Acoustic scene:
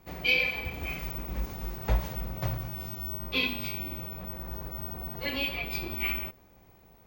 elevator